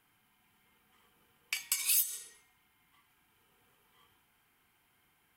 Sword slides
Made with a table knife and a dagger